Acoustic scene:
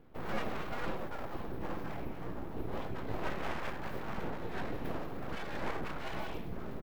cafe